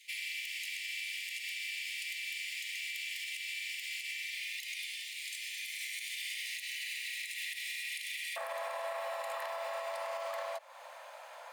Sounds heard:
printer, mechanisms